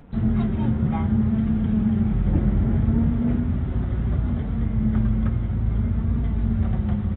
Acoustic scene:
bus